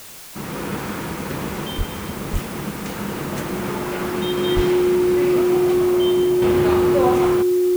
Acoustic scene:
subway station